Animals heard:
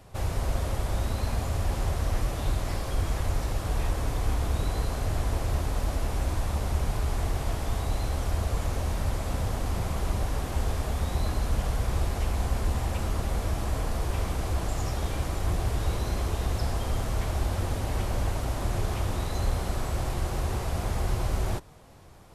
Eastern Wood-Pewee